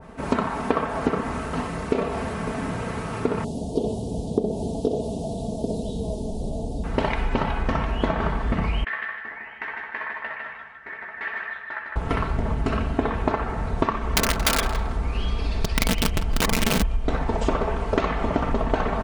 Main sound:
hammer